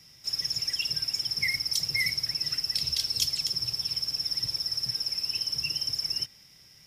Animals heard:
Red-cheeked Cordonbleu